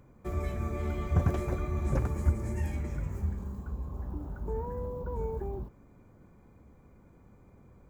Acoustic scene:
car